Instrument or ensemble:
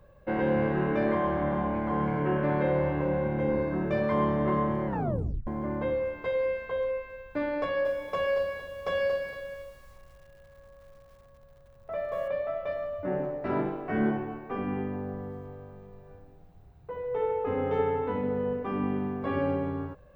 solo piano